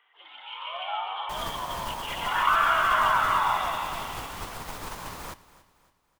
Oh WoW2
Audio, Background, Effect, Electronic, Funny, Sound, Spooky